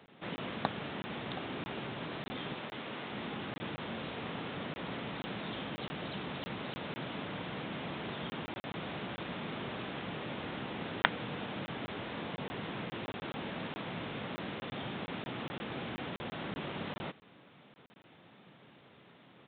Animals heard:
Ovenbird